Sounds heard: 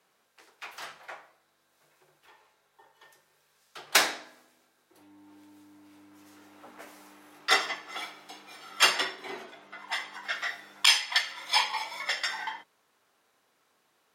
cutlery dishes, microwave